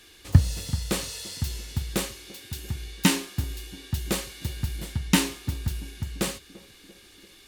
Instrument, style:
drum kit, blues